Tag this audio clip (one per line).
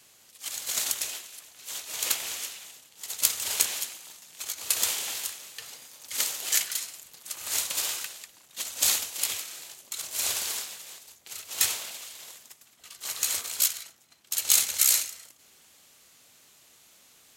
CZ
Czech
Panska